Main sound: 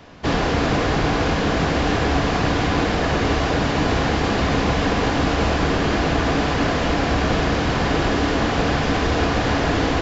fan